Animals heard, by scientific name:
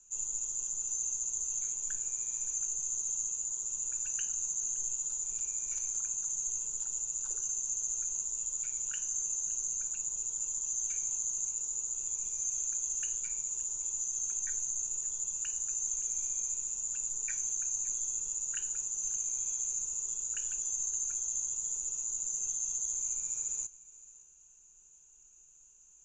Leptodactylus podicipinus, Pithecopus azureus